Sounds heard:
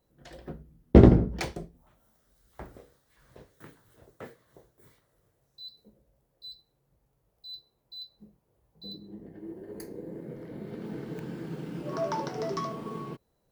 door open close, footsteps, microwave, phone ringing